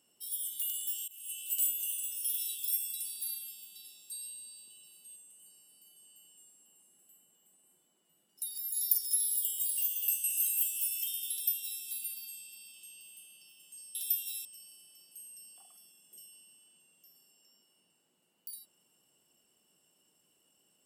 Key Chimes 07 High-Low-High
Close-mic of a chime bar made from various size house keys, strumming from high to low back to high pitch. This was recorded with high quality gear.
Schoeps CMC6/Mk4 > Langevin Dual Vocal Combo > Digi 003
airy, chimes, ethereal, fairy, jingle, keys, magic, metallic, sparkle, spell, ting, tinkle, tinkles